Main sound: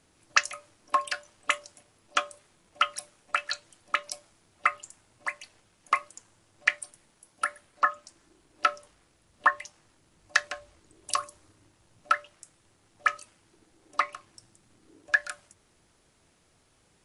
drip